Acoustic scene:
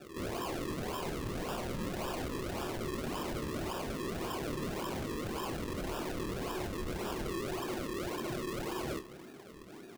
subway